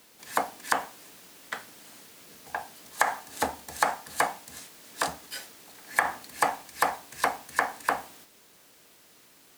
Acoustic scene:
kitchen